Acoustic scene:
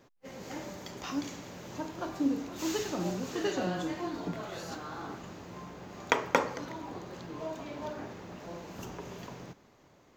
restaurant